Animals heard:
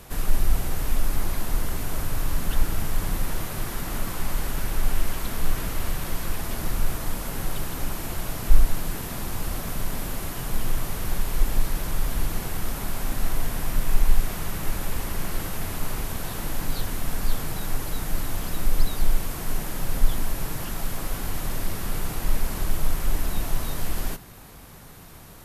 American Pipit, Gray-crowned Rosy-Finch